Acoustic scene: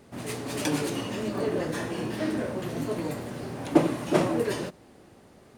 restaurant